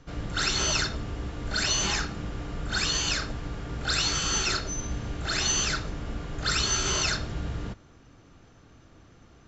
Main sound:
slide rail